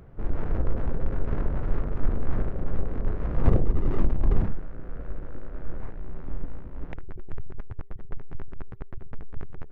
Sound Design Glitch Abstract Reaktor
Every now and then I get on Reaktor and jam out a load of abstract weirdness to cut up and be used or further processed, I am uploading some of the raw, continuous files for you to do the same. They tend to be kinda aggressive, but not always and not unusably so (in a commercial sense)
Technology, Sci-fi, Robotic, Abstract, Weird, Random, Wipes, Design, Sound-Design, Sound, Reaktor, Glitch